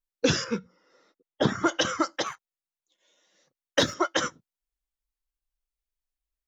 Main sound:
cough